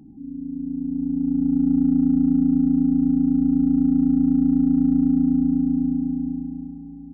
radar scanner deepsea hydrogen skyline com
A subtle rumbling or pulsing that could resemble a spacecraft or underwater computer system ... Enjoy!
Made in FL Studio 10
space, rumble, underwater, sub, scanning, submarine, radar, pulsing, depth, growl